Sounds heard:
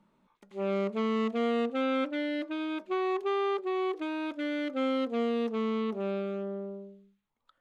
wind instrument and woodwind instrument, musical instrument, music